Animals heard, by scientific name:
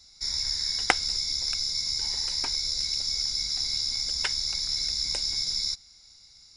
Boana albopunctata